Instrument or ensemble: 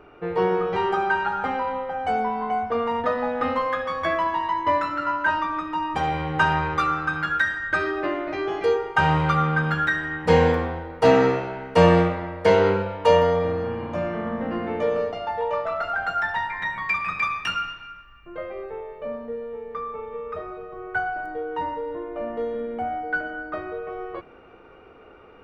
solo piano